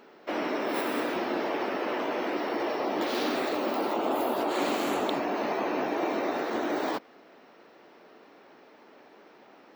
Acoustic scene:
residential area